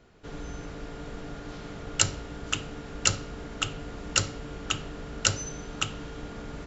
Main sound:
valve